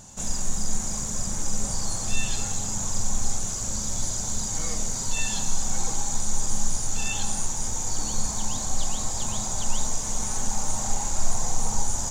Ambience Farm 02
farm, field-recording, ambience